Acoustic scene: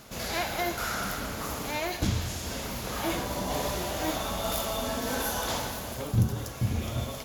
crowded indoor